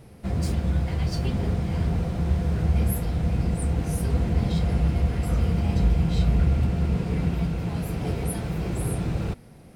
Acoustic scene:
subway